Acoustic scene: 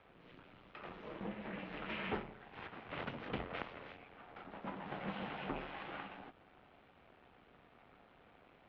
restroom